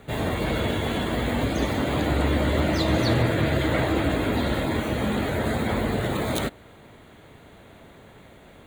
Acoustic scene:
residential area